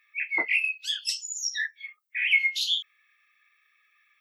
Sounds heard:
bird, wild animals, animal